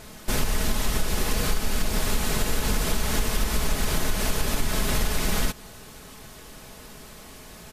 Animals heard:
Black-throated Green Warbler